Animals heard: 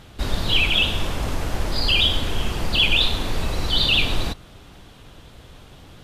Dark-eyed Junco, Red-eyed Vireo